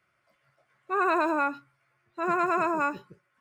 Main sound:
laughter